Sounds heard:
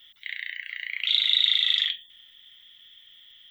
chirp and tweet, bird vocalization and bird call and bird song, bird, wild animals, animal